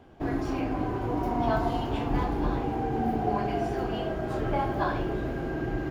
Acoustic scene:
subway